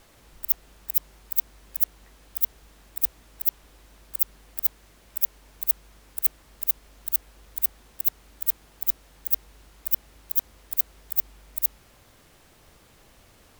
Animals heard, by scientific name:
Antaxius spinibrachius